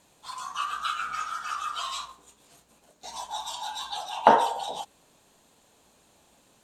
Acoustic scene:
restroom